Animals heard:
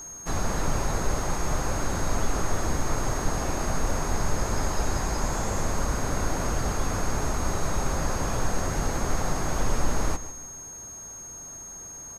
Blackburnian Warbler, Ovenbird